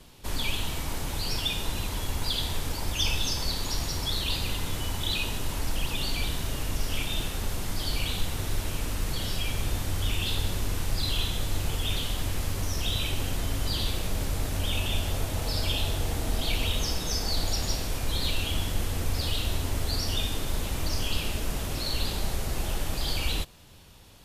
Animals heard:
Indigo Bunting, Red-eyed Vireo, Yellow-bellied Sapsucker